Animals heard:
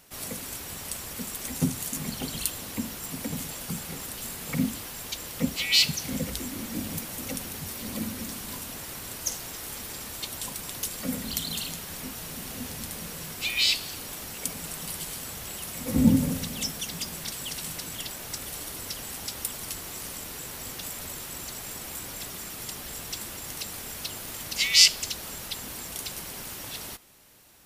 Brown-tailed Chat, Fork-tailed Drongo